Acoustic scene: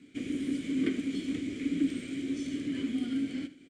crowded indoor